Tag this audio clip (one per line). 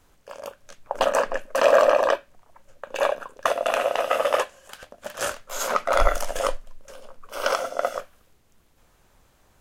aip09
food
ice
straw
water